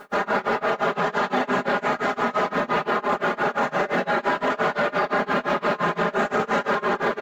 Medium Crowd Chatter
Gathering of a few hundred people. Ambient chatter and talking. Unintelligible.
event, large-crowd, medium, large-group, crowd, group, talking, hall, ambient, unintelligible, chatter